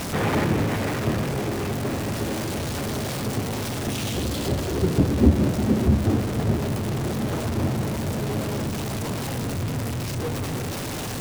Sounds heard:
thunder, thunderstorm